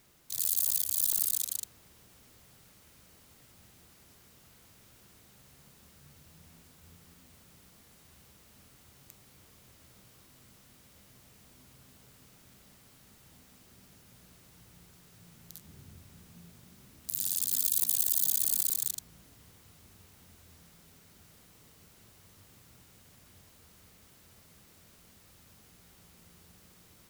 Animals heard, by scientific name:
Conocephalus fuscus